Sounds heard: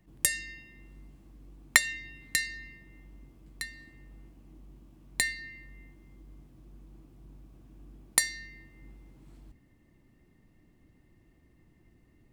tap